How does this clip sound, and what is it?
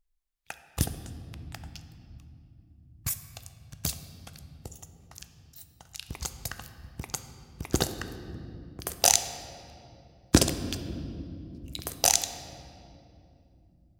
Messy StickyMudNStuff
This is part of the Wet Sticky Bubbly sound pack. The sounds all have a noticeable wet component, from clear and bubbly to dark and sticky. Listen, download and slice it to isolate the proper sound snippet for your project.
clay, gross, mud, sticky